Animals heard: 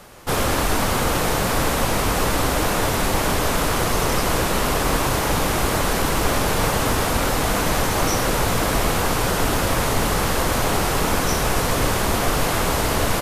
Fox Sparrow